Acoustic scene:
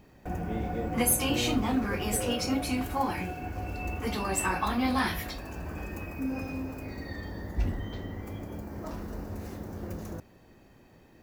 subway